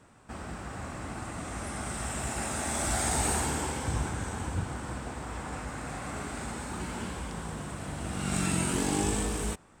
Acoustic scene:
street